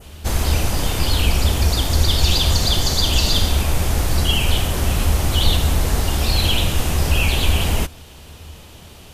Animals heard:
Indigo Bunting, Ovenbird, Red-eyed Vireo